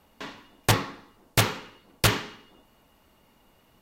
eduardo balon 2.5Seg 12
bounce, bouncing, ball